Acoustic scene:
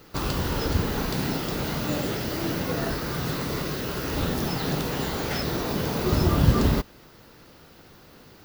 park